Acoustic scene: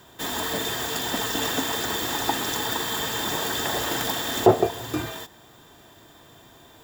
kitchen